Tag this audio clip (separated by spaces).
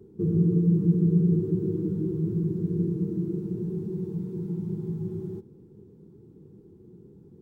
crescendo dark drone expanse icy large long mechanical pause scary sci-fi ship space time whoosh